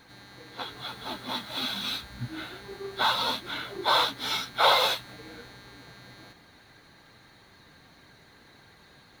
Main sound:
sniff